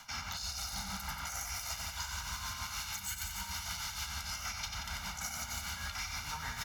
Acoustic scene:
restaurant